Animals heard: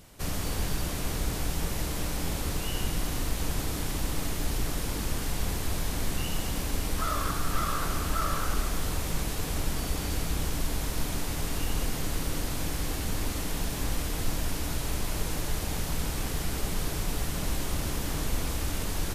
American Crow, Black-throated Green Warbler